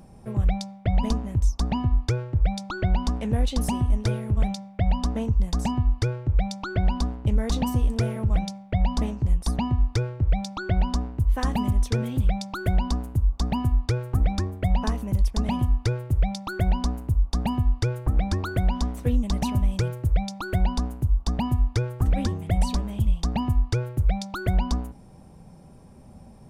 Dance Countdown
When can we dance again?!
Uses this amazing vocal sample from Audiophile_Kingsbury:
Although, I'm always interested in hearing new projects using this sample!
countdown, dance, electronic, emergency, minimal, music, percussion, robot, techno, voice